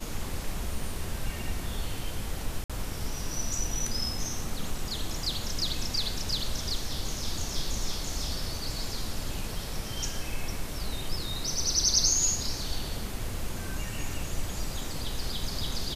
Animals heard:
Black-and-white Warbler, Black-throated Blue Warbler, Black-throated Green Warbler, Chestnut-sided Warbler, Mourning Warbler, Ovenbird, Unknown, Wood Thrush